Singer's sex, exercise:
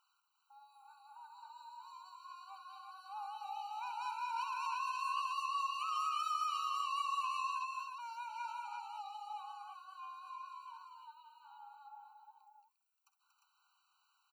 female, scales